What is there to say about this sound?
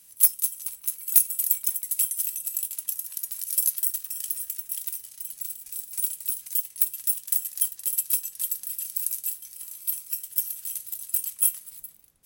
Rattling keys sound (from left to right)
The sound of rattling keys recorded in stereo.
Recorded with Zoom H1 built in microphones.
No eq or any other effect applied.
Enjoy!